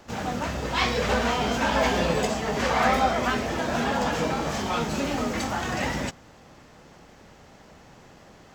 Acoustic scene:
crowded indoor